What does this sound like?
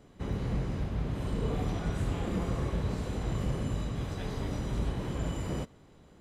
This one was very close to the Shard, in London, in the St.Thomas street. Surrounded by restaurants, a railway (you can hear the overground very well). It was a busy friday afternoon/evening. Enjoy the sounds!